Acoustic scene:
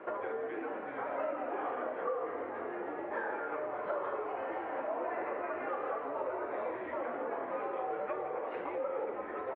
crowded indoor